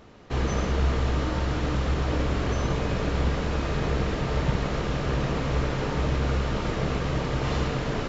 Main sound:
fan